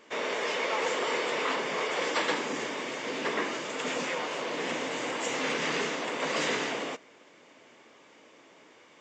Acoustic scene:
subway